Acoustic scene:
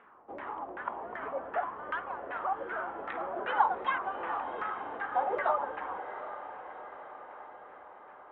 park